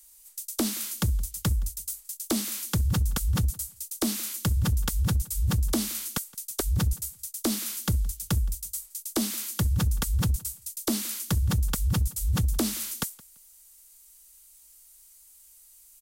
Dubstep Drums #2
Dubstep drums 140BPM
140BPM, Dubstep